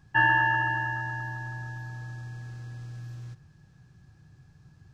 CR BedpostRing2
An old bedpost struck with a small pipe - long ring
metallic, ring, long, clang, bedpost